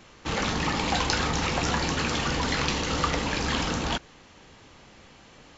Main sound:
pump